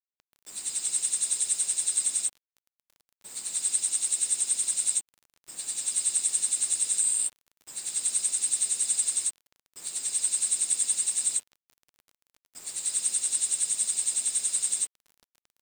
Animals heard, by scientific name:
Parnassiana coracis